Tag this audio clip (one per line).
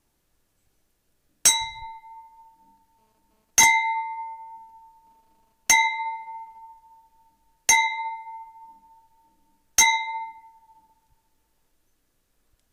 Glasses
recordning
klonking